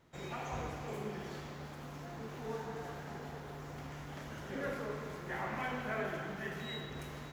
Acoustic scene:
subway station